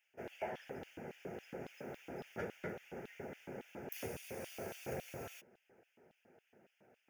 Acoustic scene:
subway